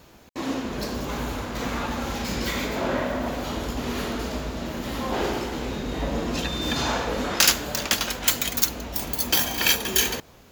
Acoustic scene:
restaurant